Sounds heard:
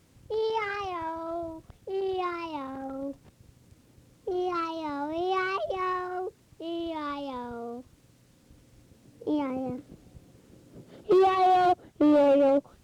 singing, human voice